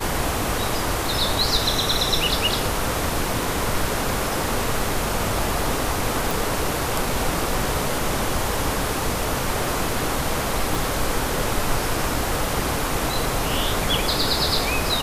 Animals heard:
Fox Sparrow